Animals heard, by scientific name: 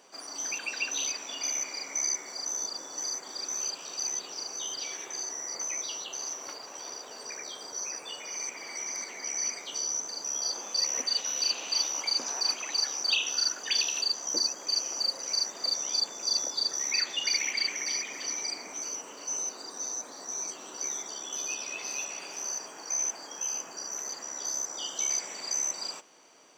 Gryllus bimaculatus